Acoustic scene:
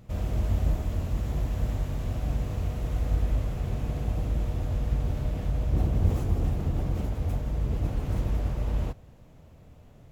bus